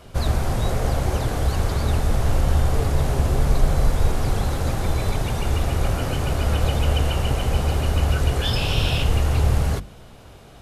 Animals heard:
American Goldfinch, Northern Flicker, Red-winged Blackbird